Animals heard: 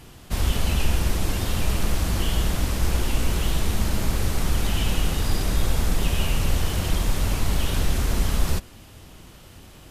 Red-eyed Vireo